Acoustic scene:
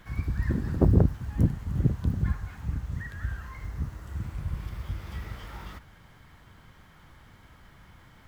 residential area